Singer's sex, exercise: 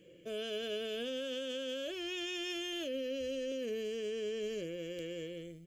male, arpeggios